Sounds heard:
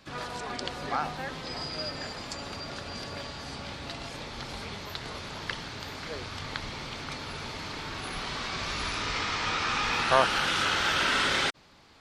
bus, motor vehicle (road), vehicle